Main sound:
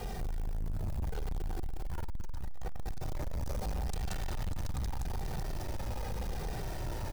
mosquito